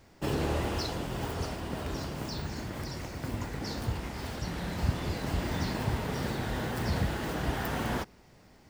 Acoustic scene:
residential area